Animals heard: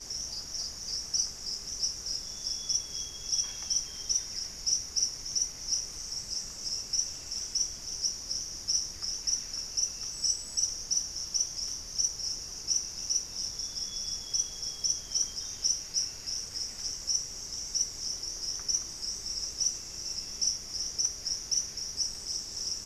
Amazonian Grosbeak, Black-faced Antthrush, Buff-breasted Wren, Spix's Guan, Thrush-like Wren